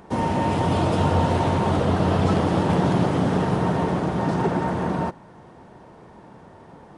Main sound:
doorbell